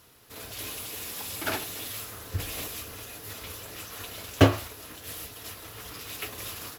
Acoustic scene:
kitchen